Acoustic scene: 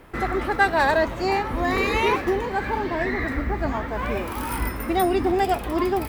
park